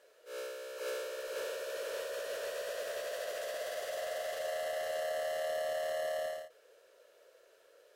Starting Protocol Effect 02
Starting protocol unknown machine faster version
Thank you for the effort.
computer, effect, game, machine, original, sample, sound, unknown